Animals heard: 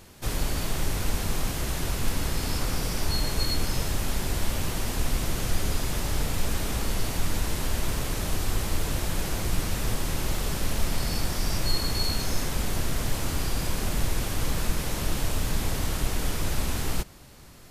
Black-throated Green Warbler